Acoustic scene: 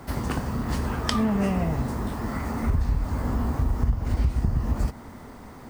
park